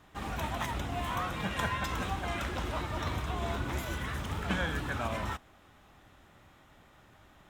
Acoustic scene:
park